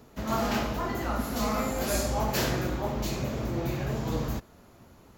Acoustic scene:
cafe